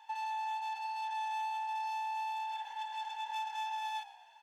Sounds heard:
bowed string instrument, musical instrument, music